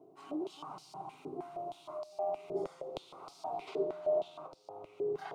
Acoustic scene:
cafe